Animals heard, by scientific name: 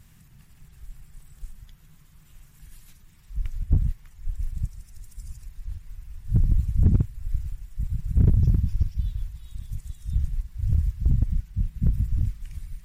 Chrysochraon dispar